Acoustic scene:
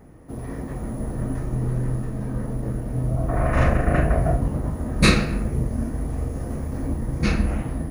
elevator